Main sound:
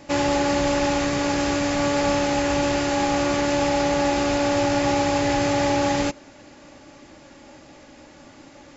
fan